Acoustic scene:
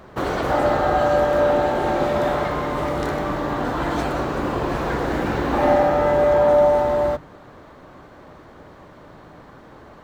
crowded indoor